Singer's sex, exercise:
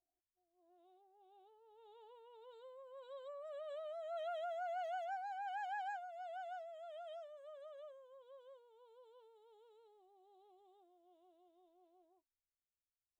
female, scales